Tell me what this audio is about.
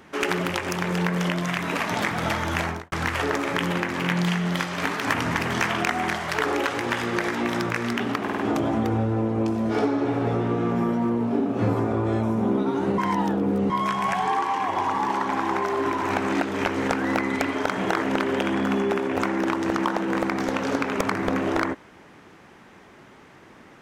Sessão de filme de suspense filmado em escola pública
Data: 10/jun/2016
Horário: 14:57
Gravado com gravador de mão Sony PX820
Som captado por: Reifra Araújo e Larissa Azevedo
Este som faz parte do Mapa Sonoro de Cachoeira
Thriller session filmed in public school at Cachoeira City
Date: Jun/10/2016
Time: 2:57 P.M.
Recorded with handy recorder Sony PX820
Sound recorded by: Reifra Araújo and Larissa Azevedo
This sound is part of the Sound Map de Cachoeira
cine-club, cine-clube, cinema, film, horror, movie, o, people, sess, session, suspense, thriller, universidade, university